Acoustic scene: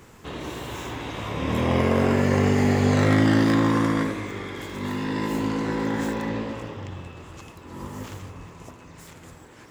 residential area